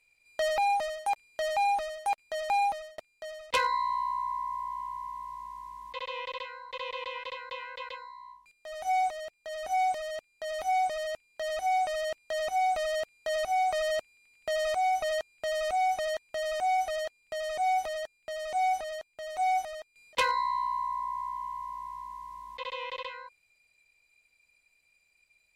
Beacons are kind of navigation and identification signal stations which requires that a spacecraft tells who they are and what is their business and goal. This beacon is heard clearly because it's quite near Earth, only 200 millions kilometers. The signals is like music, but has nothing to do with that.
broadcasting, lighthouses, navigation, radio